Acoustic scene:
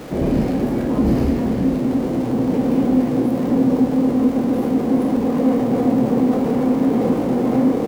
subway